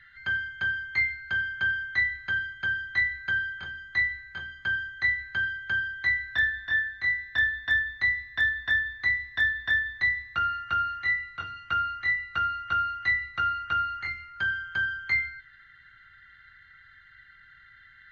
A simple piano melody created for the Music Stock of CANES Produções.
It's an easy-to-edit loop, a beautiful and simple melody, i started tapping the keys and this tune reminded me of my childhood, so there's the name for it.